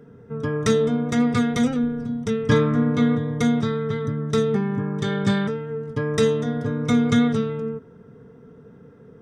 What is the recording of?
Eastern Guitar Nylon String 01 - 130bpm - D - New Nation
world, hip-hop, nylon, strum, real, dark, guitar, loop, trap, arabic, live, acoustic, nylon-string, music, string, eastern, pluck